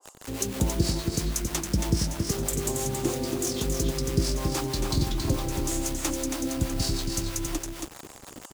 A short loop cut from my latest project. 160 BPM key of A.
Music, 160, Bass, Synth, Loop, BPM, Beat, Zen, Drums